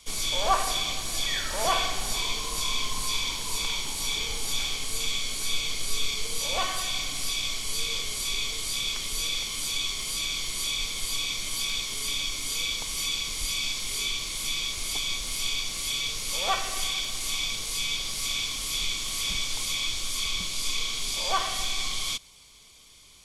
Tangkoko Nature Reserve - Sulawesi, Indonesia
A selection of field-recordings made in Tangkoko Nature Reserve, Sulawesi (Celebes), Indonesia. The sounds in order include;
1. Several Knobbed Hornbills bird-calling and flying through the rainforest
2. Close-up recording of a lone cicada
3. Troop of Celebes Black "Ape" Macaques foraging on the jungle floor
4. Insect chorus at dusk
Knobbed, nature-sounds, Hornbill, tropical, bird-call, jungle, forest, Sulawesi, rainforest, ape, Celebes, national-park, black, nature, primate